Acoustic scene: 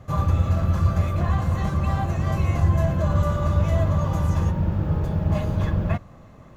car